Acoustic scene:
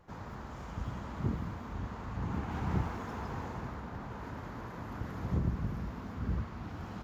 street